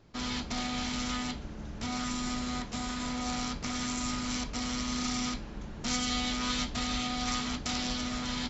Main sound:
slide rail